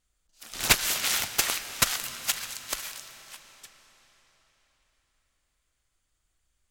A sheet of paper is scrunched up into a ball in this sound recording
ball, crumpled, paper, scrunched, wastepaper